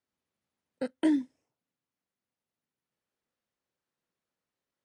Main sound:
throat clearing